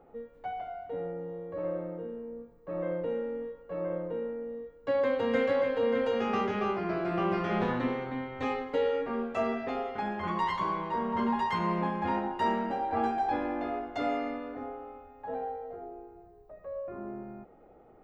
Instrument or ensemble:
solo piano